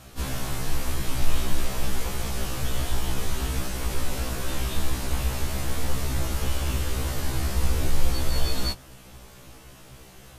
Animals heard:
Black-throated Green Warbler, Red-eyed Vireo